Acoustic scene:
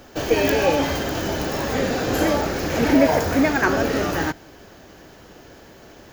restaurant